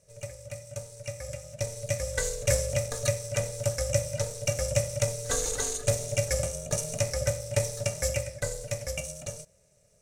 Playing an african kalimba, or mbira from Tanzania by picking pieces of steal stripes, fixed on a wooden box. Vivanco EM34 Marantz PMD 671.
mbira, kalimba, percussion, rhythm, africa